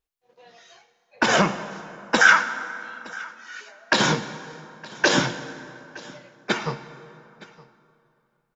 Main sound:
cough